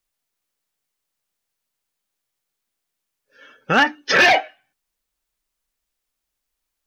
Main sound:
sneeze